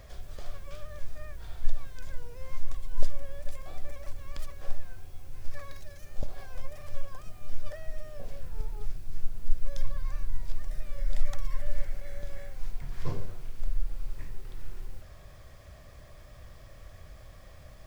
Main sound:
mosquito